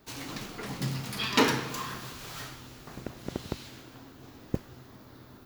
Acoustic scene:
elevator